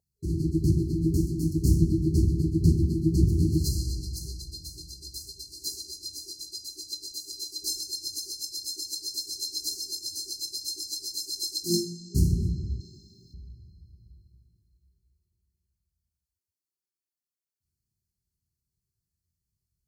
Drums and Strings dramatic intro
A String and Drum Intro made for dramatic movie scenes. It s Composed with Sequioa and under the use of Kontakt Sampler with varius Lexicon Reverbs.
Cineastic, cinema, Cinematic, Classic, drama, dramatic, dramatik, Drums, Ensamble, Epic, Epic-Drums, Epic-Percusion, fear, film, kino, Klassik, Loop, Mike, Mike-Woloszyn, movie, Percusion, score, sinister, Strings, thrill, Tunk, Woloszyn